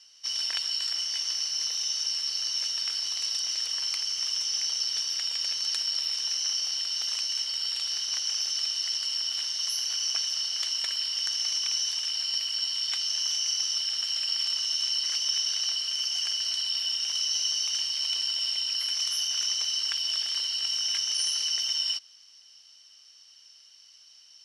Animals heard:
White-eared Ground-Sparrow